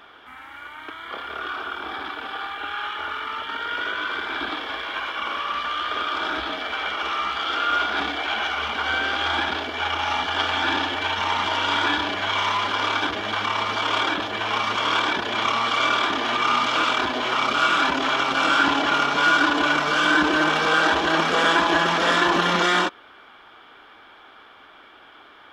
toy truck single
My youngest son got a toy truck for Christmas, it's got a large flywheel in it and makes a distinctive whirring sound when the wheels are turned. It reminds me of the Tasmanian devil sound in old Warner Brothers cartoons.
Recorded with SM58 to a Dell notebook with an audigy soundcard.
rev, soundeffect, tazmanian-devil, whir, zoom